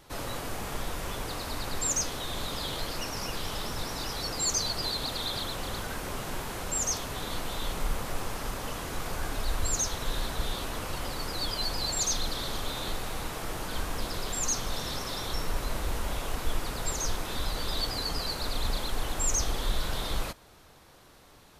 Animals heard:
Mountain Chickadee, Mountain Quail, Yellow-rumped Warbler